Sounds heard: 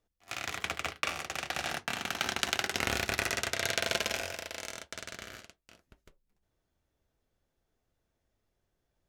squeak